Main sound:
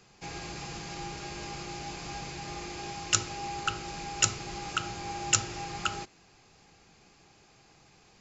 valve